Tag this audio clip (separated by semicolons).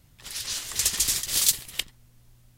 MTC500-M002-s14; steel; tape